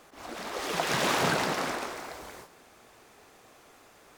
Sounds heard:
waves and surf, ocean, water